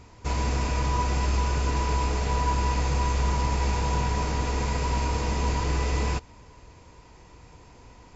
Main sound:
fan